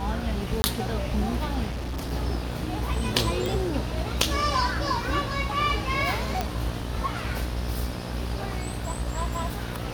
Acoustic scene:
park